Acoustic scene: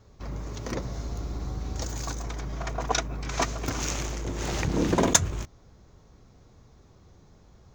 car